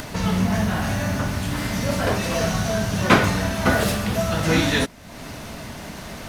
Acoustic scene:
restaurant